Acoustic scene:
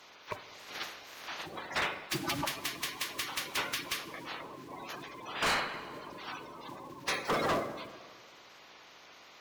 kitchen